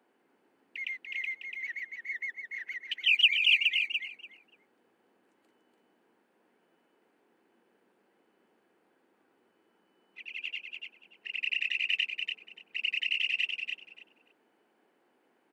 Northern Mockingbird's various different calls. This was taken 4-6-19 in Sebring, FL. Very good audio. This bird was perched on a video camera, singing directly into its microphone. I was in a truck with audio coming into the console, and immediately started tracking when I heard it.
field-recording, mockingbird, birdsong, bird